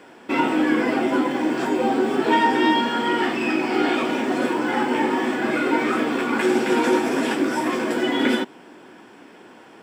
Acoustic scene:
park